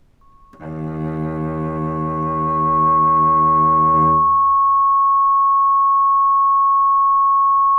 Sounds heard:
bowed string instrument, musical instrument, music